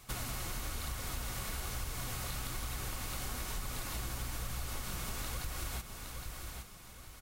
the sound of me switching on my MOTU traveler mkIII audio interface; the first click is switching on, the second is the sound of the unit activating.
audio-interface, click, electronics, field-recording, soundcard, switch